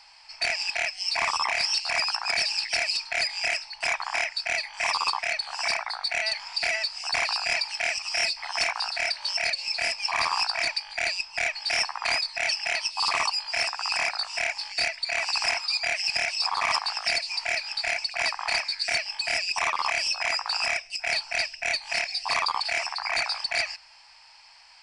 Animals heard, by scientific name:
Boana raniceps, Dendropsophus minutus, Dendropsophus nanus, Phyllomedusa sauvagii